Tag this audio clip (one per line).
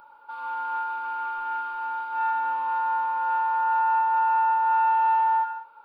smith
howie
multiphonic
sax